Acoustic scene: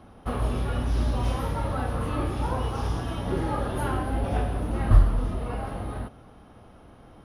cafe